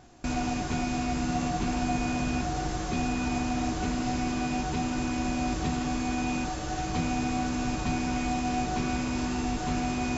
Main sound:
slide rail